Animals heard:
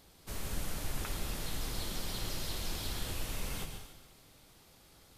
Ovenbird